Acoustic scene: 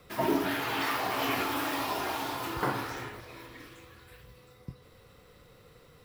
restroom